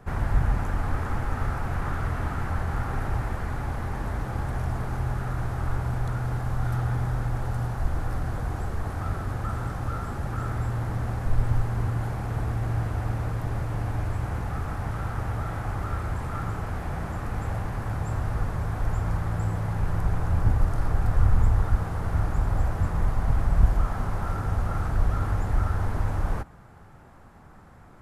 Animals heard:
American Crow, Black-capped Chickadee